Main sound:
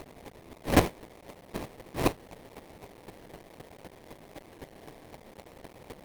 sniff